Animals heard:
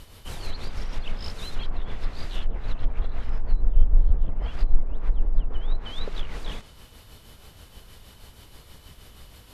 Eurasian Skylark